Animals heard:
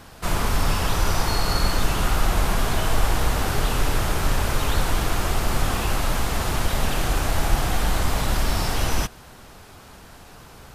Black-throated Green Warbler, Red-eyed Vireo